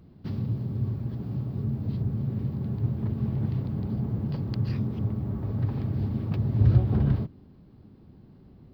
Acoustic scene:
car